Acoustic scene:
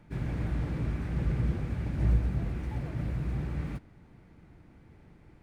subway